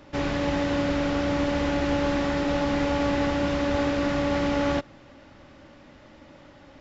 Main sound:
fan